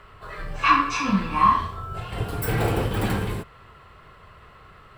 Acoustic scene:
elevator